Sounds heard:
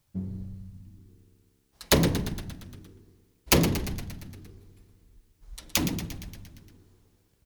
slam, door, domestic sounds and home sounds